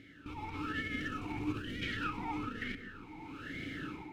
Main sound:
mosquito